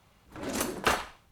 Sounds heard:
cutlery and silverware, drawer open or close, domestic sounds and home sounds